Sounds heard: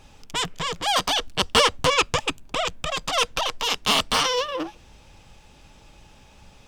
squeak